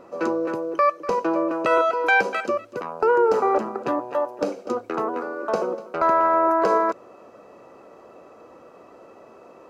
Same loop, lead guitar high point, Korg, BossDr3, electric guitar, to Smartphone
electric, bass, Korg, synth